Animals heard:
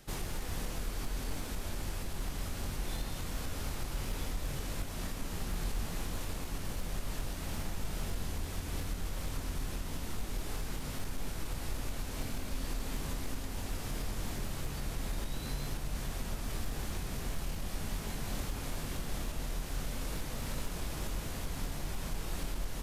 Eastern Wood pewee, Hermit Thrush